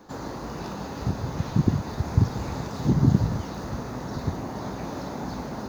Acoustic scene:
park